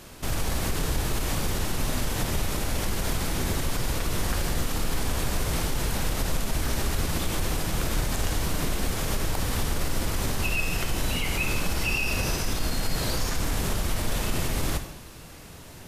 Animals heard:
American Robin, Black-throated Green Warbler